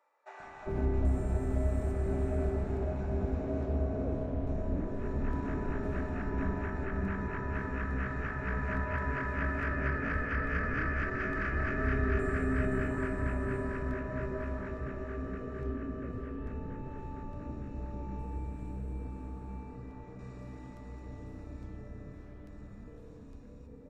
Noise collage 1
Session leftover, noise collage from filed recordings and studio.
ambiance, ambience, ambient, art, atmosphere, cinematic, dark, deep, drone, effect, experimental, film, horror, musictrash, noise, noisetrash, pad, processed, sci-fi, score, sound-design, soundesign, soundscape, suspence, synth, texture, thrill, trash